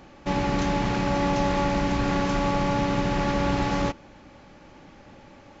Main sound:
fan